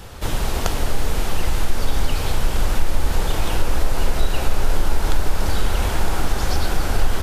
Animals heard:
Black-capped Chickadee, Red-eyed Vireo